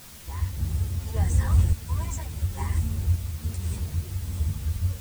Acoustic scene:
car